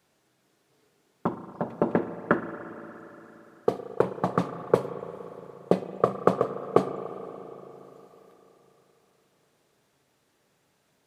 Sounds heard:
knock, door, domestic sounds and home sounds